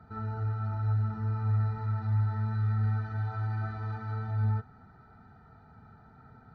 110Hz minus5
Then I edited the sample to get rid of 5th, 10th, 15th, 20th and some more harmonics.
Using this timbre, one should be able to make septimal thirds (9/7 major and 7/6 minor) sound more consonant by subtracting dissonance peaks around the usual (pental) thirds (6/5 minor, 5/4 major), which should be constituted by harmonics 5n. Other intervals close to intervals with 5 in their ratios should sound a bit more consonant too (e. g. usual sixths: 8/5 minor and 5/3 major).
I haven’t experimented yet but I assure you. :D
(There is another sound in this pack which almost lacks some lower 3rd harmonic multiples. This should allow you being close to harmonies without fifths and fourths (3/2 and 4/3 resp.), e. g. maybe making the septimal tritone 7/5 to sound better.)
Also one should probably take a sampled instrument and process all its samples with a notch filter, or a comb filter, or FFT or something else, to make a timbre with good usability.
pad, drone, overtone-notch, Paulstretch, airy-pad, subtle, xenharmonic, smooth, dreamy